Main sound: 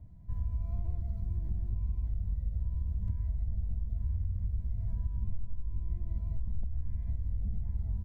mosquito